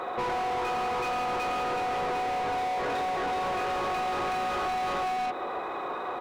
Glitched Piano
Piano Glitch Delay